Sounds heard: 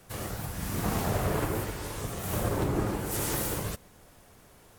fire